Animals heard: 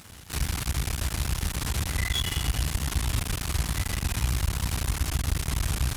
Wood Thrush